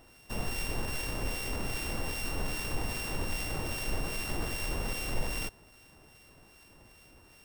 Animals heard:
Blackburnian Warbler